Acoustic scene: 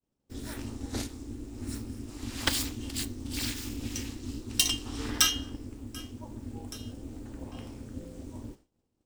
park